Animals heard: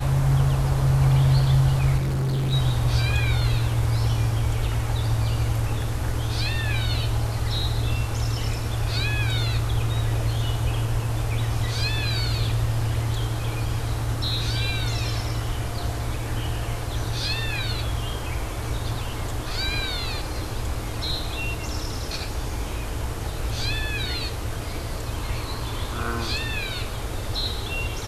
Eastern Towhee, Gray Catbird